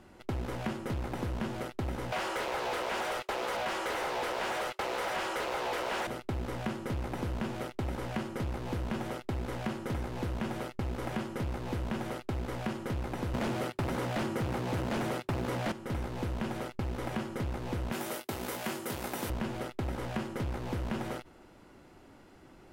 I used BDX for the kick, sent through Disto-FX and various EQ plugins.
Cymbalistic was used for the hihats, with further EQ and gating placed on it.
The snare was from a free sample pack (I can't remember the name of) sent through a resonator, EQ plugins and some soft-clippers to give it a bigger sound.
Clipmax was used on the master channel.